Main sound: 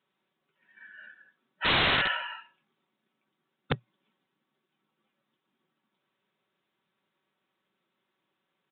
sigh